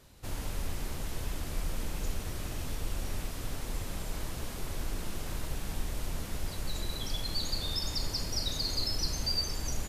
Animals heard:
Winter Wren